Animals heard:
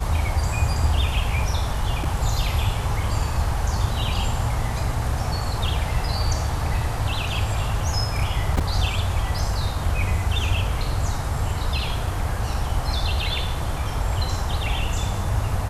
Gray Catbird, Red-eyed Vireo